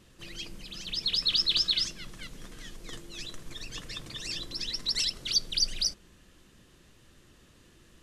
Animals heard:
Hawaii Amakihi